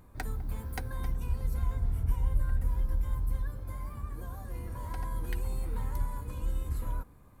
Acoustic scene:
car